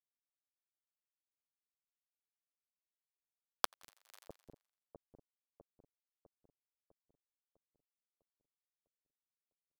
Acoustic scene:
bus